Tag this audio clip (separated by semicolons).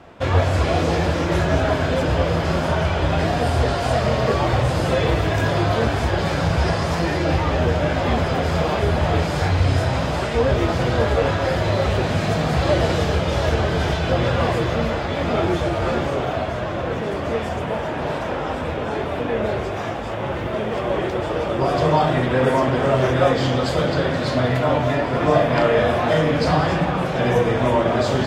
ambience; announcement; audience; cricket; crowd; sport; tannoy